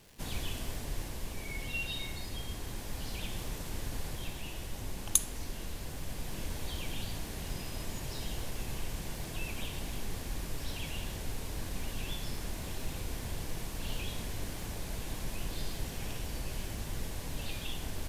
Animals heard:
Black-throated Green Warbler, Hermit Thrush, Red-eyed Vireo